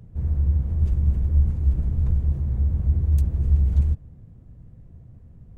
MERCEDES interior driving normal speed
This recording i did to a short film, it is a miks of several microphones in motor biheind the car and near the wheel. I used dpa dpa lavalier mkh 406 schoeps cmc 5 and mkh 60.
drive, engine, car, vehicle, motor, mercedes